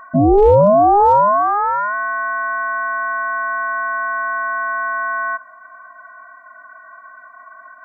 FM sine sweep upwards.